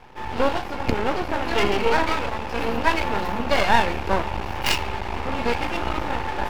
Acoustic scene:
restaurant